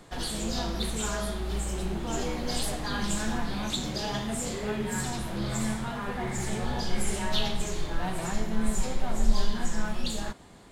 Yangoon temple atmosphere
Recording taken inside small Yangoon temple, with chanting and birds
Chanting, Yangoon, Birds, Temple